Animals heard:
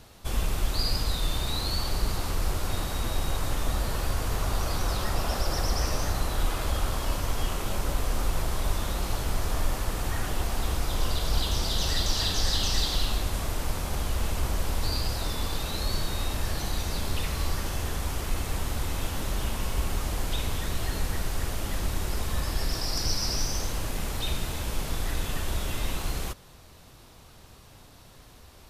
Black-throated Blue Warbler, Eastern Wood pewee, Ovenbird, Red-breasted Nuthatch, Veery, White-throated Sparrow